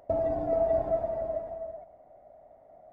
Analogue synth sonar soundPart of my Jen SX1000 samples
analogue, sx1000